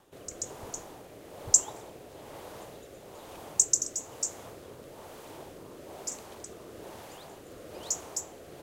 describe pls
Robins often come near you during winter, so I could record this one reasonably well. Other birds (and distant shots) in background